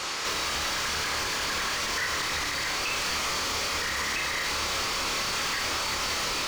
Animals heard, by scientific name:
Boana bischoffi, Sphaenorhynchus surdus